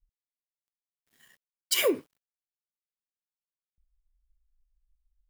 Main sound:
sneeze